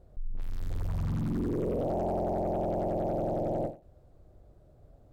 FM Ambient Noise
Ambient sound made with Korg Volca FM